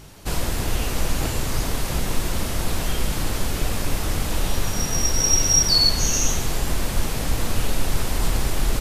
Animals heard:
Black-throated Green Warbler, Red-eyed Vireo